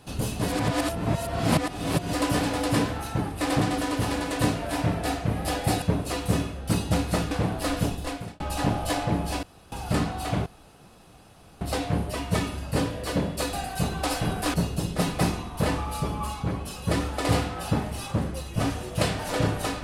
TRATADA190127 0792 organizada tascam stereo 2
Radio Talk - Stadium - Recording - Soccer - Ambience